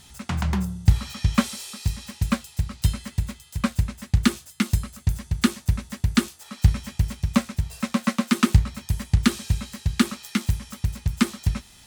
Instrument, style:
drum kit, rock